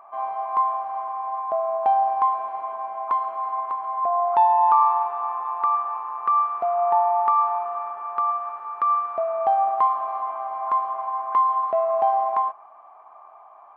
Ambient music created in Ableton.
ambient, background, chill, creepy, futurism, futuristic, intro, leading, melody, ost, out, piano, sad, sadness, silent, soundtrack, synth